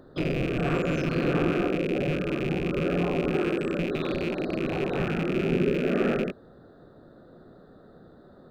Aeroplane overhead with birds.
sky, Airplane, bird, aeroplane, plane, loud, birds, airport, tweet